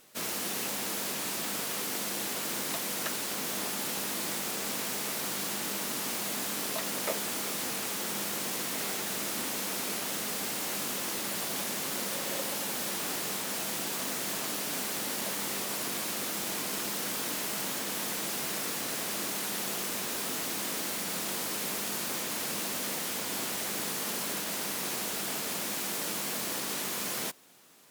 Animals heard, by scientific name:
Chorthippus mollis